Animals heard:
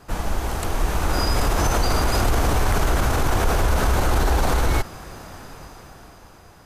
Hermit Thrush, Unknown